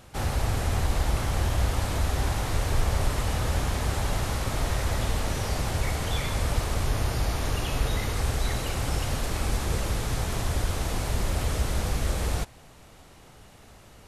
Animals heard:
Gray Catbird